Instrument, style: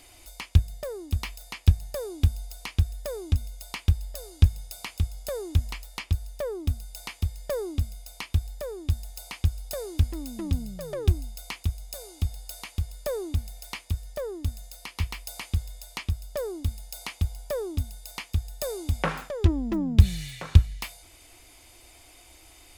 drum kit, afrocuban